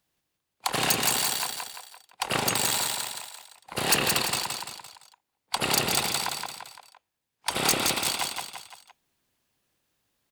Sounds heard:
sawing, engine, tools